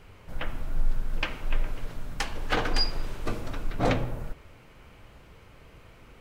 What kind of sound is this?
Metal push door open3
This is a industrial sized metal door opening then closing. This is the alternate.
metal, opening